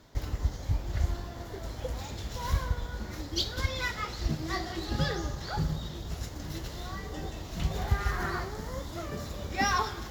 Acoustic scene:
park